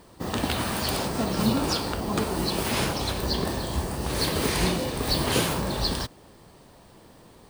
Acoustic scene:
park